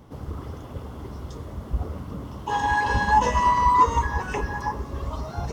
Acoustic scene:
subway